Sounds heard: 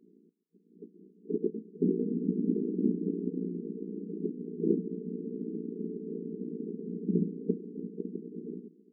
engine, car, motor vehicle (road), vehicle